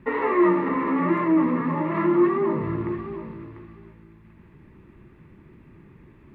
making love to my guitar
nails and strings...